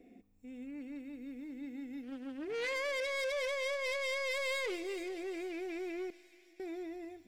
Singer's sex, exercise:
male, long tones